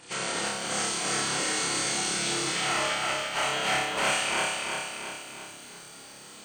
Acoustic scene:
kitchen